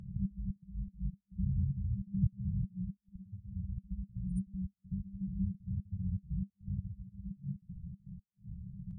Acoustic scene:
crowded indoor